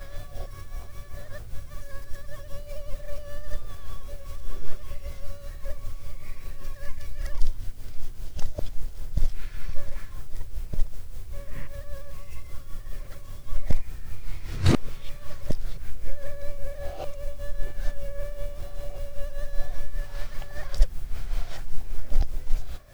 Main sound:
mosquito